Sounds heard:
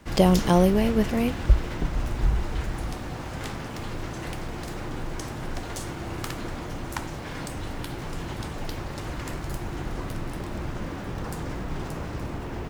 rain, water